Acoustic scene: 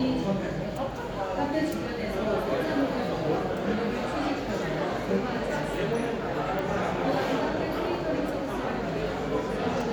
crowded indoor